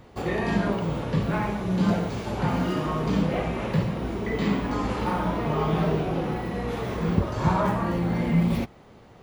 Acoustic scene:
cafe